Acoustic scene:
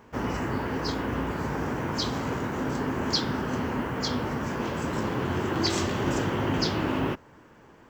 residential area